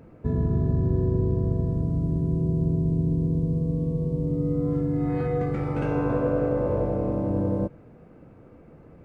Low Slow Metal
This soundscape has its origin in struck metal tones, bell tones, and wind chime samples. The resulting sounds have been time stretched, reversed and slowed down to produce two minutes of languid metallurgy.
evolving, dreamy, bell, soundscape, abstract, resonant, metal, metallic, tonal, wind-chimes